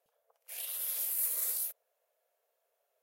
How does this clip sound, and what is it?
celo depsegado
This sound is a celotape blasting off from a cardboard
celo, despegar, carton